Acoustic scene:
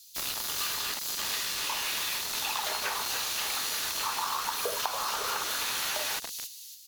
restroom